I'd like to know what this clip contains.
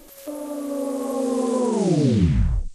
Rewind Creeps Varispeed 03c
retro, varispeed, tape-stop, rewind